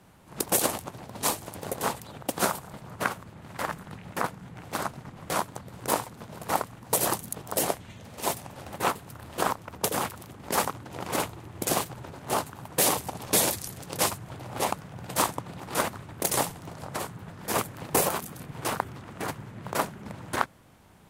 gravelpath KAV
Footsteps on gravel walking at KAV (Kandahar Air Field, Afghanistan)
Walking on the compound at KAV, everywhere is dust and gravel. After a couple of days my 8 year old Meindl (shoes) gave up...